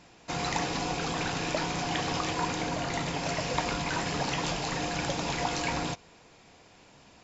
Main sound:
pump